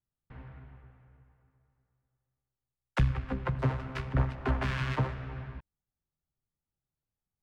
Drum Beat PACK!
beat, drum, pack